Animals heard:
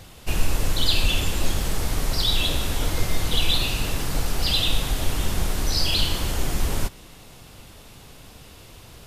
Blackburnian Warbler, Hermit Thrush, Red-eyed Vireo